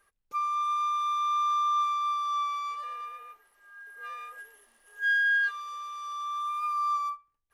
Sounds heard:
wind instrument and woodwind instrument, musical instrument, music